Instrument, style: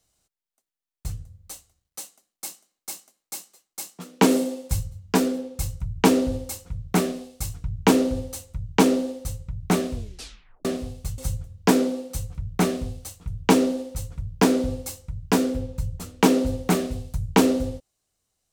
drum kit, pop